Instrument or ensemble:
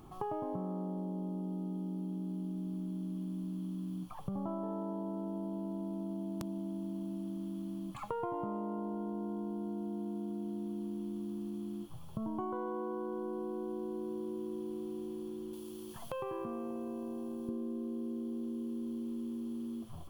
electric guitar